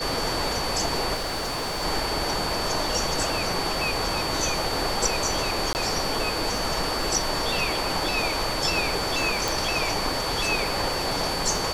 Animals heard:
Brown Jay, Rufous-capped Warbler